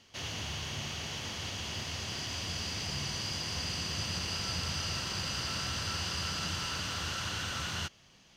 Sound created from a field recording of my suburb.
air, atmosphere, emotion, gas, hiss, space, synthetic-atmospheres